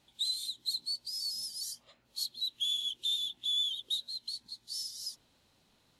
tooth whistle
whistling through my teeth
tooth, whistling